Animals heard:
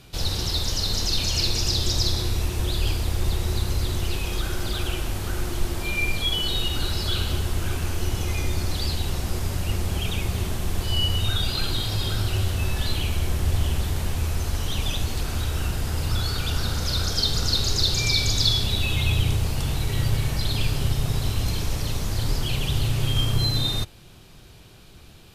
American Crow, Eastern Wood pewee, Hermit Thrush, Ovenbird, Red-eyed Vireo, Wood Thrush